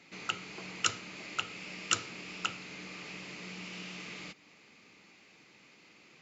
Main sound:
valve